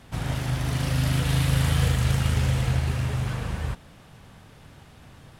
street-noises, recorded in June 2011 at the crossing of Felberstraße / Linzerstraße / Johnstraße